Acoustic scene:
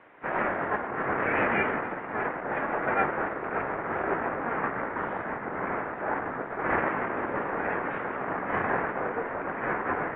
cafe